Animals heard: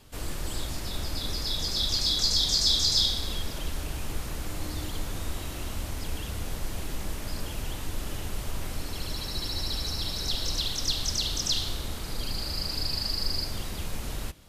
Eastern Wood pewee, Ovenbird, Pine Warbler, Red-eyed Vireo